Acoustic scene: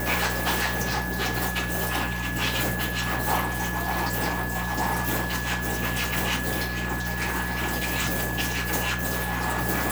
kitchen